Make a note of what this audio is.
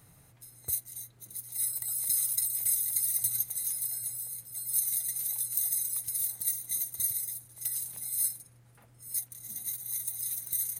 Lots of lovely gold bracelets and shaken up down on someone's wrists.